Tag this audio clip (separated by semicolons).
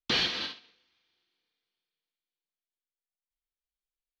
industrial; beat; drum-hit; short; processed